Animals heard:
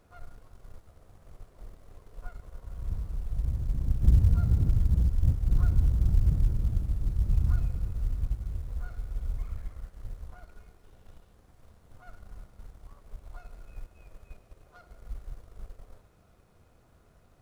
Canada Goose, Red-bellied Woodpecker, Tufted Titmouse